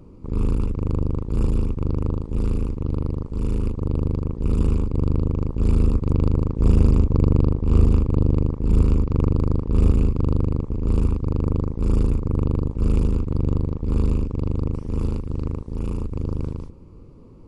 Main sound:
cat meow